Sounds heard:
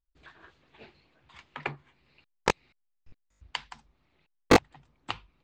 keyboard typing